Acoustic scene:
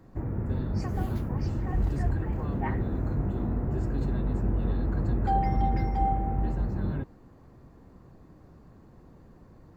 car